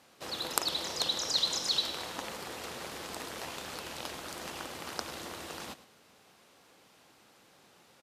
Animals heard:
Ovenbird